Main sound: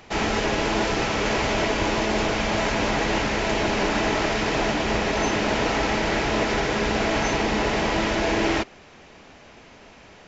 fan